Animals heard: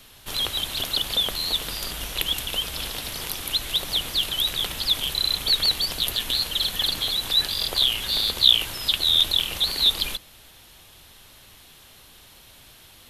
Eurasian Skylark